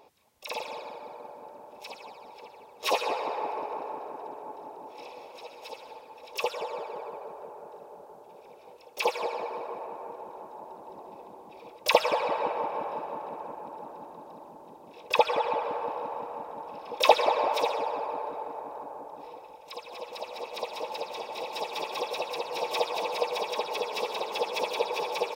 zubetube2-plucking
I have an old toy called a Zube Tube which is a cardboard tube with a plastic cup in each end and a long spring stretched between the cups. When you shake the tube it makes the weirdest sounds! In this recording I am reaching through a hole in the side of the tube and plucking the spring with my finger.
tube, sci-fi, sound-effect, weird, spring